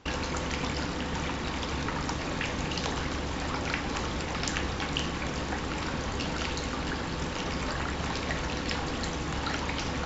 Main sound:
pump